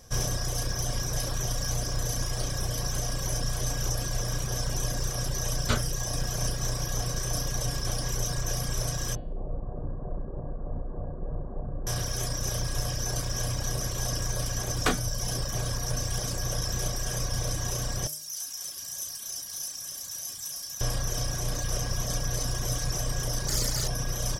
furnace propane pump humming rattle
furnace, hum, humming, propane, pump, rattle